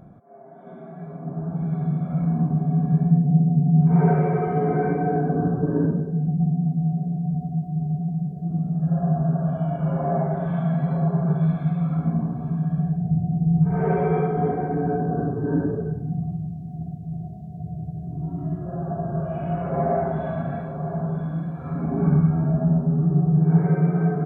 Industrial Grind
Industrial drones in the middle distance.
Ambient, Experimental, Noise